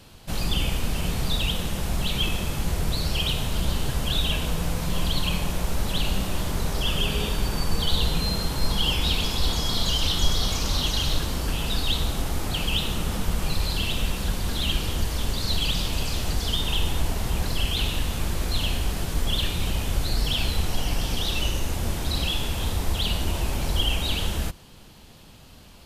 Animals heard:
Black-throated Blue Warbler, Ovenbird, Red-eyed Vireo, White-throated Sparrow